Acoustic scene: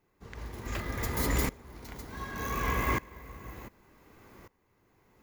residential area